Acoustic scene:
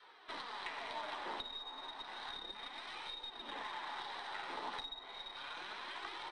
subway station